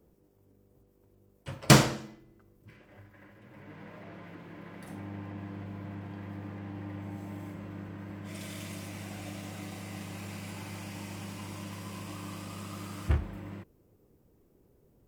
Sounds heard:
microwave, running water